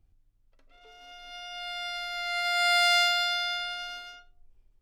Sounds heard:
bowed string instrument, musical instrument, music